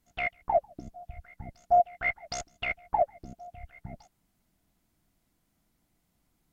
reso squawk loop
Just a shrilly pattern on one note with cascading echoes. Unprocessed output of a JP8000.
shrill, rhythmic, synth, jp8000, echo, loop